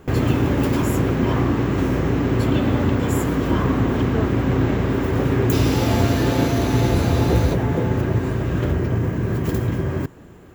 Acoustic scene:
subway